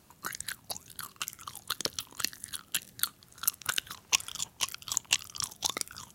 sonido de chicle mascado
sound of gum in teeth
chicle, gum, mascar